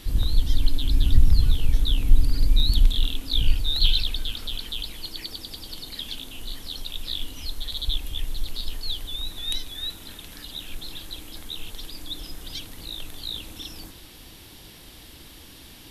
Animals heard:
Erckel's Francolin, Eurasian Skylark, Hawaii Amakihi